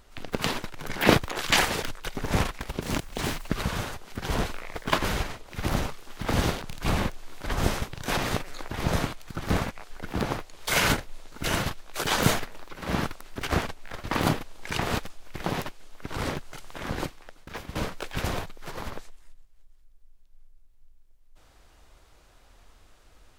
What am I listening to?
snowshoe steps 01
Walking around on various snowy surfaces in a pair of snowshoes. Some snow is soft, some crunchy, some icy. Recorded with an AT4021 mic into a modified Marantz PMD661.
winter, foley, nature, crunch, outside, snowshoes, ice, snow, footsteps, field-recording